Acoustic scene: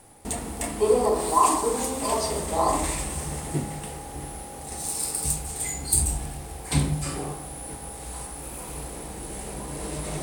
elevator